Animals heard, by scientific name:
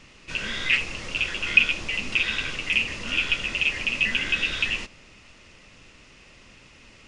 Leptodactylus latrans, Scinax perereca, Sphaenorhynchus surdus